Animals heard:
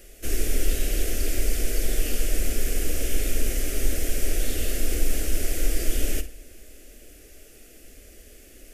Ovenbird, Red-eyed Vireo